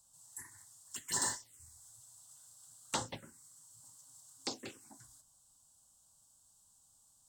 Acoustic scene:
kitchen